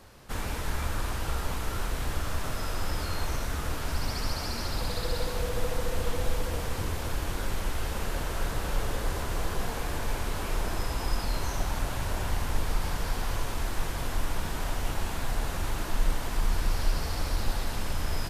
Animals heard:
Black-throated Green Warbler, Dark-eyed Junco, Pine Warbler